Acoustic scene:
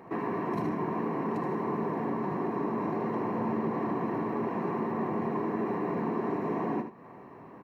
car